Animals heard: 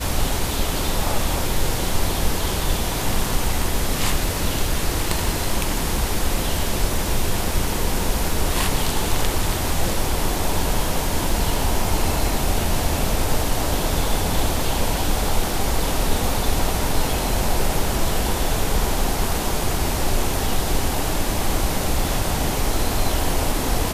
Ovenbird, Red-eyed Vireo